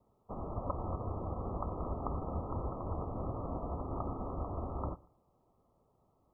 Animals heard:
Ovenbird